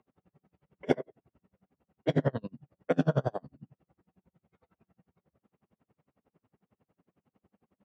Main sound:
throat clearing